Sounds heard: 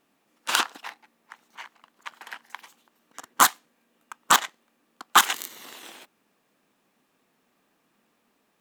fire